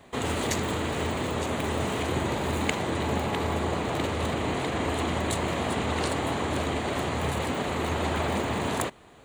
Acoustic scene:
street